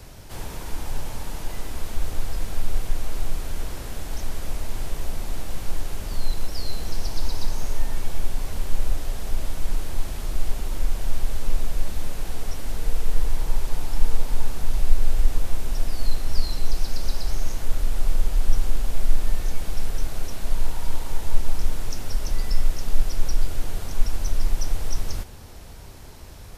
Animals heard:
Black-throated Blue Warbler, Downy Woodpecker, Hermit Thrush, Unknown